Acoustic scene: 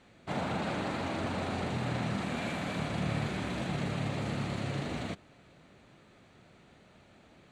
street